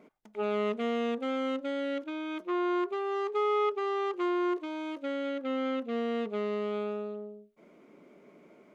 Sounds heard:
wind instrument and woodwind instrument, musical instrument, music